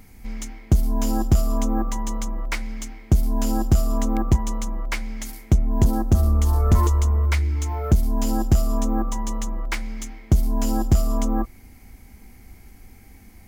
This is a beat i made on easybeats app . its a calm dark sounding type of instrumental.
beat, chill, dark, Hiphop, instrumental, lofi, music, Rap, RnB, slow